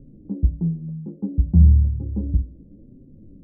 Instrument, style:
drum kit, latin